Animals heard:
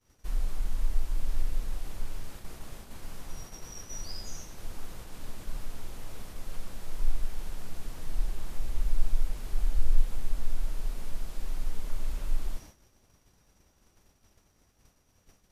Black-throated Green Warbler